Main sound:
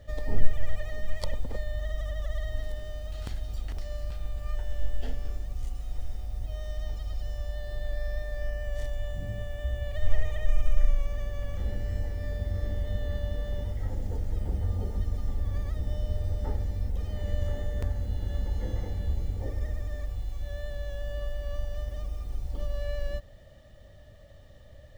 mosquito